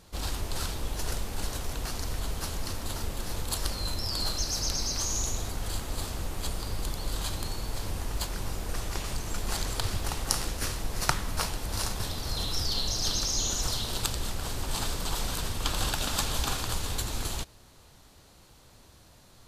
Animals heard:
Black-throated Blue Warbler, Blackburnian Warbler, Eastern Wood pewee, Ovenbird